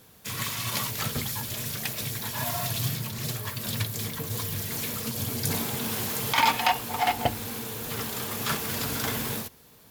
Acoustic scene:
kitchen